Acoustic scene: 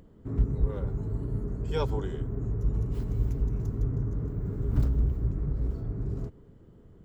car